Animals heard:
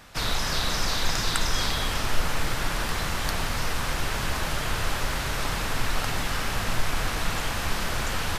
Ovenbird